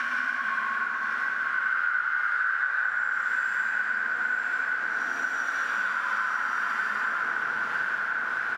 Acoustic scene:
kitchen